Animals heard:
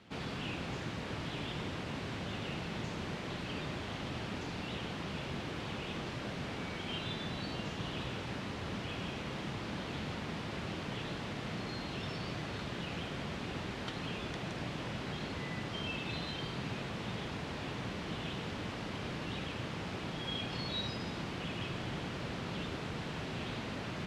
Hermit Thrush, Red-eyed Vireo